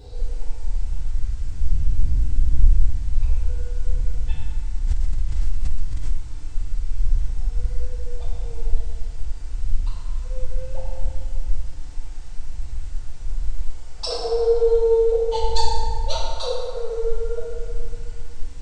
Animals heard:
Hawaiian Petrel